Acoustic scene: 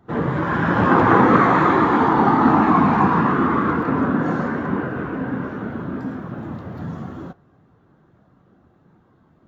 street